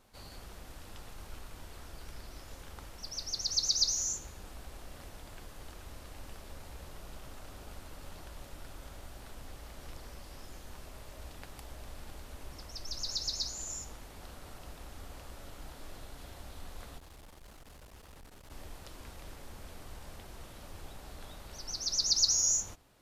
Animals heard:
Black-throated Blue Warbler, Ovenbird